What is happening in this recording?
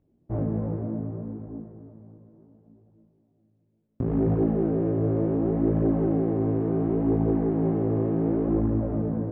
horn sound made with synth in Reason and processed with reverb